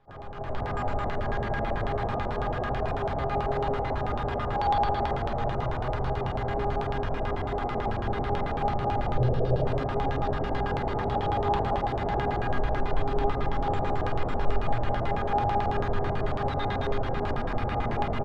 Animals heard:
Black-capped Chickadee, Northern Flicker